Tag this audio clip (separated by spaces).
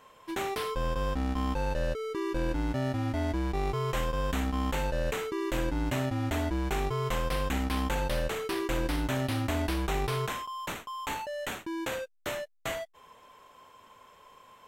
Pixel loop